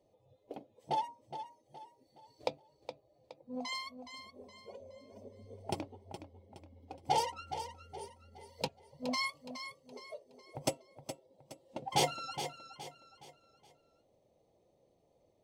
light screech
The sound of a mailbox making a screeching noise